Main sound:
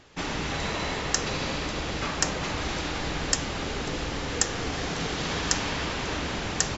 valve